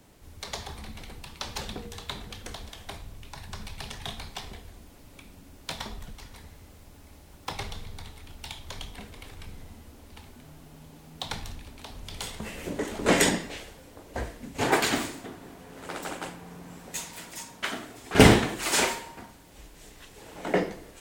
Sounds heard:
door open close, keyboard typing